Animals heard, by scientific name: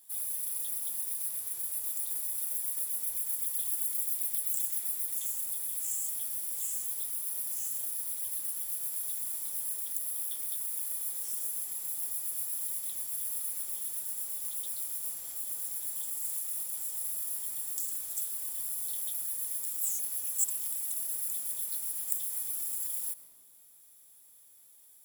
Leptophyes punctatissima